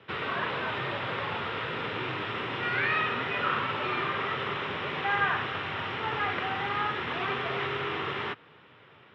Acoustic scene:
residential area